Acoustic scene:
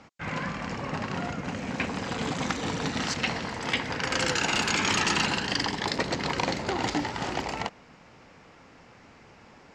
park